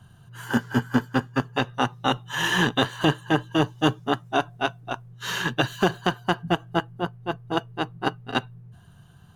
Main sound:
laughter